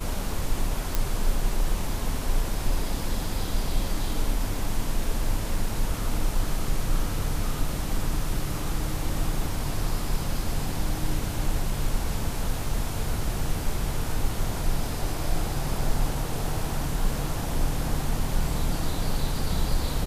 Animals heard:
American Crow, Dark-eyed Junco, Ovenbird